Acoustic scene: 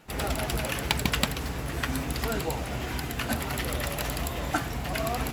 crowded indoor